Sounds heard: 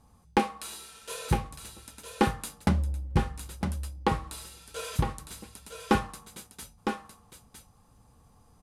drum kit, percussion, musical instrument, music